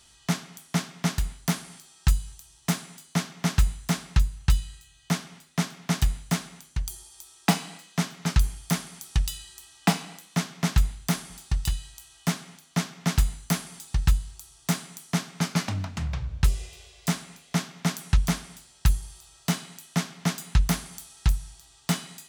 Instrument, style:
drum kit, rock